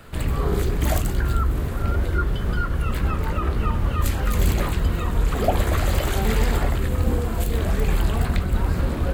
Puerto de Baiona
Binaural, Field-recording, Mar, Paisaje-Sonoro, Sea, Soundman-OKM, Soundscape, Vigo